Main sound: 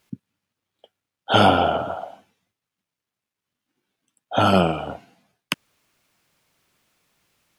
sigh